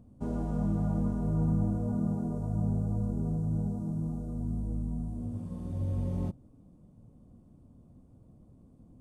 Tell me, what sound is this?
relaxation music #34
Relaxation Music for multiple purposes created by using a synthesizer and recorded with Magix studio.
voices, relaxation, meditative